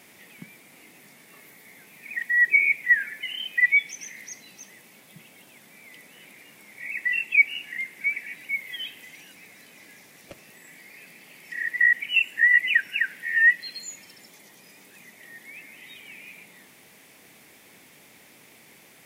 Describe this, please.
Birds Singing at Dawn
I made this recording at 5am in Manchester, UK.
city, spring, nature, birds